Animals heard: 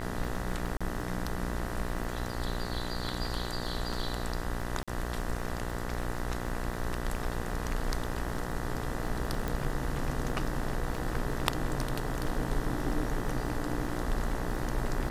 Ovenbird